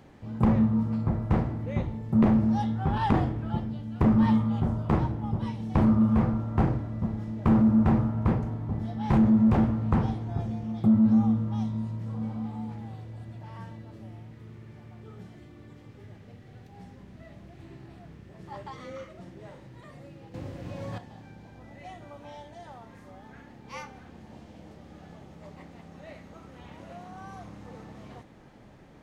Drums and gon in a buddhist monastery
Percussion "Loop" with drum and gong in a buddhist monastery in Lao. Some people talk in the background
gong, beat, loop, rhythm, religion, monastery, drum